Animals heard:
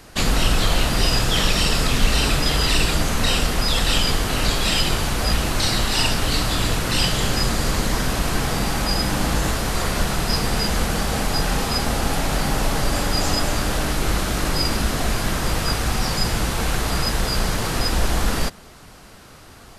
Boat-billed Flycatcher